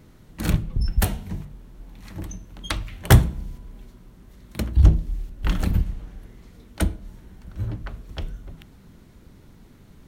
A doors open
opening, open, doors